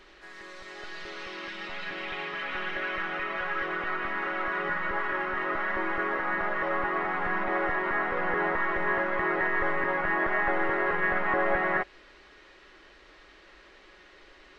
ae pulsePad 70bpm
70 bpm. Key unknown. Created in Reason.
70bpm, pad, pulse, space, spacey, synth